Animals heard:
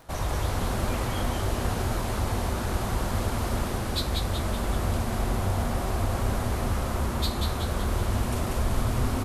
Red-winged Blackbird